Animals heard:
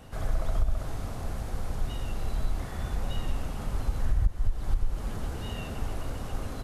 Blue Jay, Red-bellied Woodpecker